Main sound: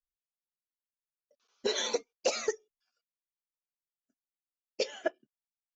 cough